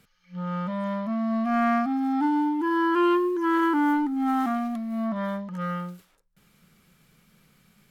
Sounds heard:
wind instrument and woodwind instrument, musical instrument, music